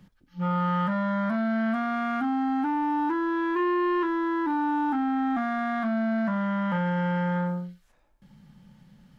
Clarinet - F major
Part of the Good-sounds dataset of monophonic instrumental sounds.
instrument::clarinet
note::F
good-sounds-id::7649
mode::major
Fmajor, clarinet, good-sounds, neumann-U87, scale